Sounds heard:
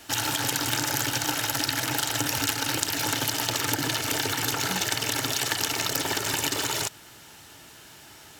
water tap and faucet, liquid, domestic sounds and home sounds